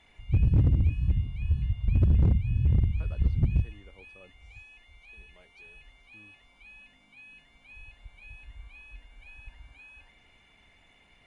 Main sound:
train